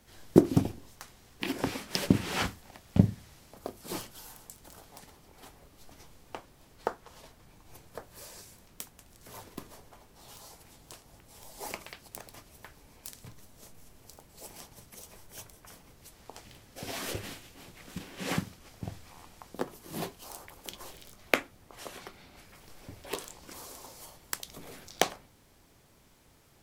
concrete 16d trekkingshoes onoff
Putting trekking shoes on/off on concrete. Recorded with a ZOOM H2 in a basement of a house, normalized with Audacity.